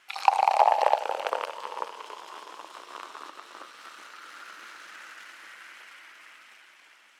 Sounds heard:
fill (with liquid), liquid